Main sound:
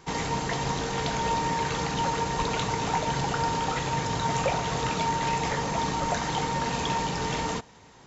pump